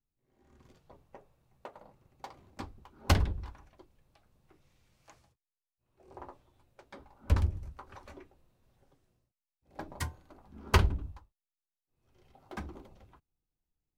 door wood int trailer rv deadbolt flimsy hollow roomy slow thump various
deadbolt, door, flimsy, hollow, int, roomy, rv, slow, thump, trailer, wood